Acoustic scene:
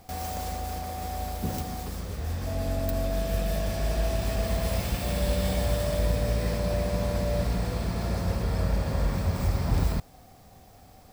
car